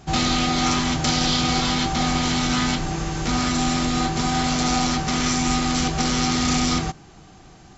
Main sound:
slide rail